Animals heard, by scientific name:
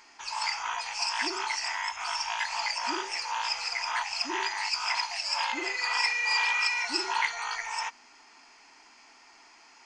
Dendropsophus minutus, Dendropsophus nanus, Elachistocleis matogrosso, Leptodactylus labyrinthicus, Physalaemus albonotatus, Pithecopus azureus, Scinax fuscovarius